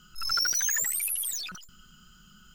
technical sound for "energy are filled up".